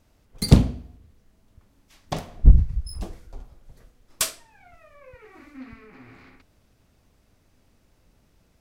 open door 2
This sound is part of the sound creation that has to be done in the subject Sound Creation Lab in Pompeu Fabra university. It consists on a person opening a door.
close, door, open, opening, squeak, squeaky, UPF-CS14, wood, wooden